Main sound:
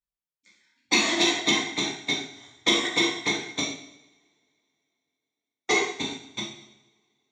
cough